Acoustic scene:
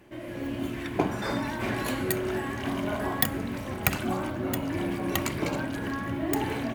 restaurant